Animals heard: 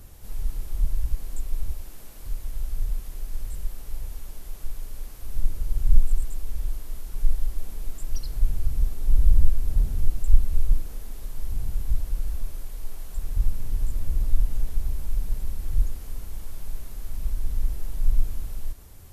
White-crowned Sparrow, unidentified bird